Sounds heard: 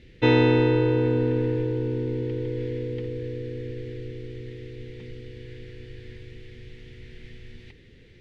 acoustic guitar, guitar, plucked string instrument, musical instrument, music